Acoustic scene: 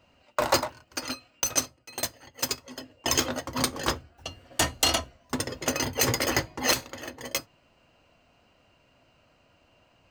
kitchen